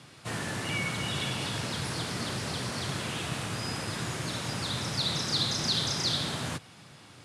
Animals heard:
Hermit Thrush, Ovenbird, Red-eyed Vireo